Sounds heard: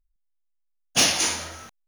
tools